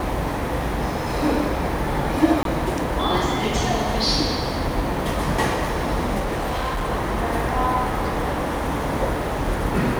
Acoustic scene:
subway station